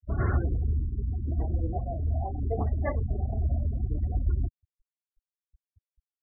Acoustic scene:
bus